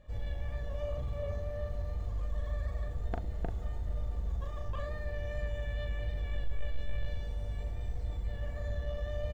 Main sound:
mosquito